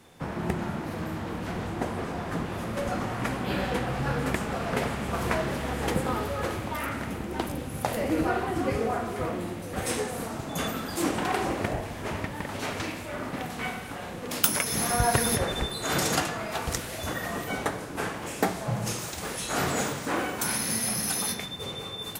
it's the subway in london